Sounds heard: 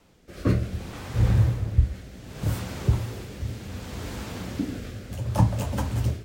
keyboard typing